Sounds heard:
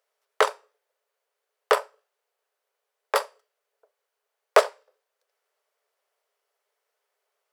hammer, wood, tools